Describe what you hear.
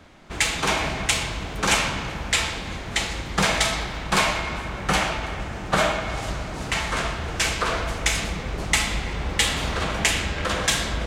Moscow construction site amb (stereo MS decoded)
Evening ambience at the huge construction site in Moscow, Russia.
MS stereo recording made with Sennheiser MKH-418S & Sound Devices 788T - decoded to plain stereo.
ambience, build, builders, building, city, constructing, construction, construction-site, drilling, hammer, Moscow, noise, Russia, Russian, vehicles, work, worker, workers